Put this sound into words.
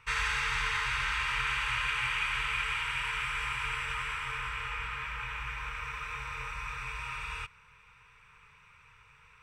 Scary Ambience
An ambience made from sounds of me typing which had reverb added and then were paulstretched. The end result sounds like something straight out of SCP Containment Breach.
nightmare, spooky